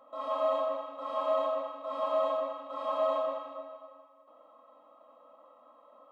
Dark Choir 01
Choir made in Fruity loops plugin Sytrus and Reverb.
Dark, Choir, Voice